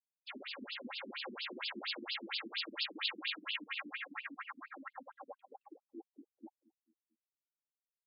Bassic Noise Sweep
effect, fx, riser, rising, sound-effect, sweep, sweeper, sweeping